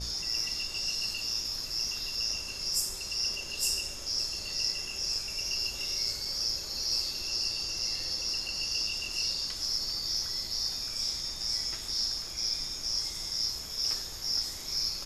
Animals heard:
Hauxwell's Thrush, Thrush-like Wren